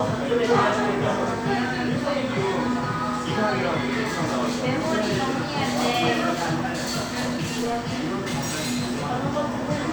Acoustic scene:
cafe